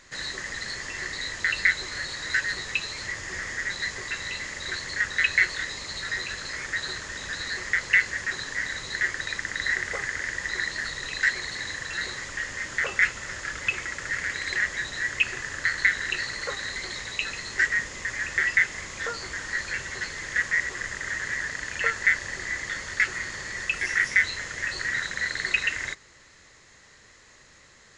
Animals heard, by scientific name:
Boana leptolineata, Elachistocleis bicolor, Sphaenorhynchus surdus